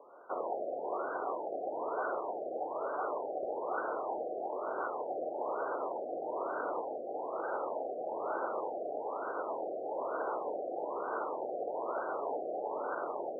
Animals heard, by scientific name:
Leptodactylus notoaktites